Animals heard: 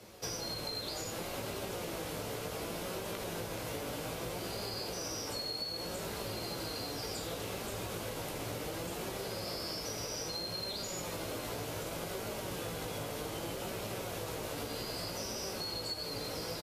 Black-capped Chickadee, Black-throated Green Warbler, Yellow-rumped Warbler